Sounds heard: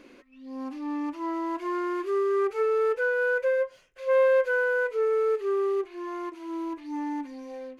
wind instrument and woodwind instrument, musical instrument, music